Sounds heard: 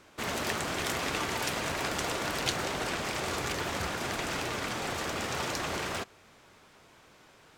rain, water